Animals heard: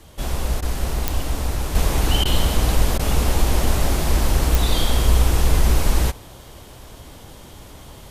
Blue-headed Vireo